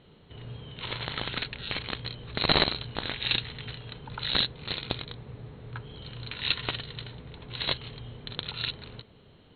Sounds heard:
rattle